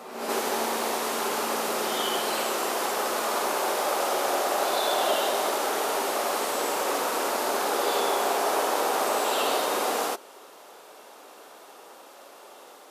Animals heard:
Blue-headed Vireo